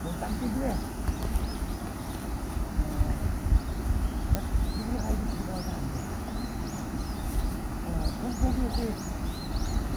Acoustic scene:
park